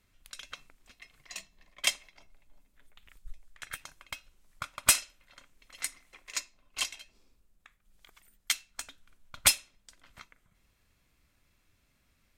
Dismantling scaffolding
building, construction, Dismantling, drilling, scaffolding, work